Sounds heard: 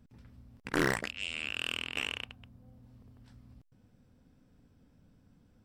fart